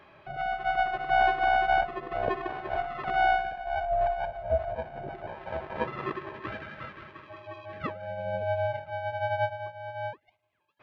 Digital Modulation and Feedback 01
Feedback and interferences created with Pro Tools HD 10 and plug-ins for sound designers and sound artists.
Modulating-amplitude, Noise